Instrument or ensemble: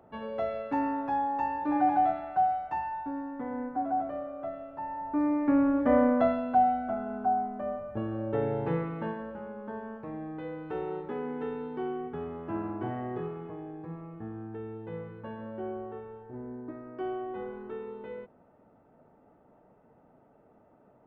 solo piano